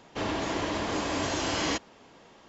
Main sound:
fan